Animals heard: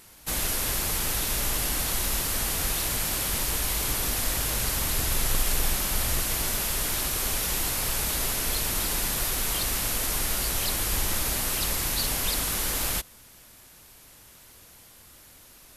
House Finch